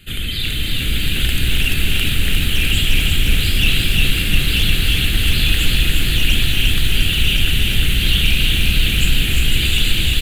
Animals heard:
Black-throated Blue Warbler, Red-eyed Vireo, Unknown Mammal